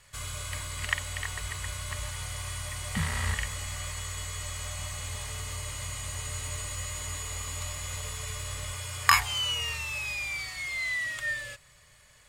Quantum Fireball EX - 5400rpm - BB
A Quantum (G3 PowerMacs came with them) hard drive manufactured in 1998 close up; spin up and spin down.
(FIREBALL EX6.4A)